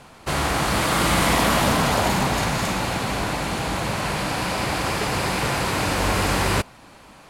Bus leaving and passing cars
bus, car, pass-by, vehicle